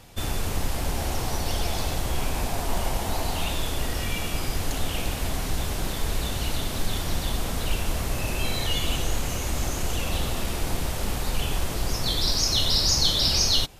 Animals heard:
Black-and-white Warbler, Chestnut-sided Warbler, Common Yellowthroat, Ovenbird, Red-eyed Vireo, Wood Thrush